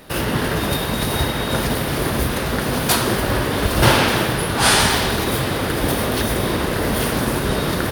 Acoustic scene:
subway station